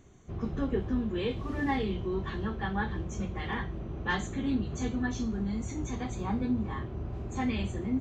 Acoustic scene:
bus